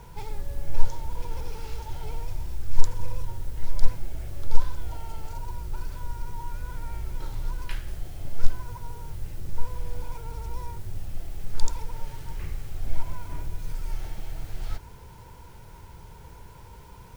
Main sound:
mosquito